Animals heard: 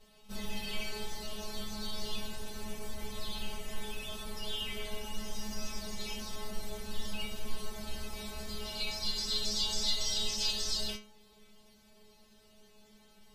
Chestnut-sided Warbler, Ovenbird, Red-eyed Vireo, Scarlet Tanager, Wood Thrush